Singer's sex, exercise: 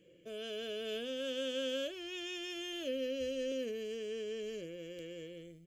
male, arpeggios